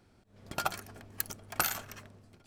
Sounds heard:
coin (dropping), domestic sounds and home sounds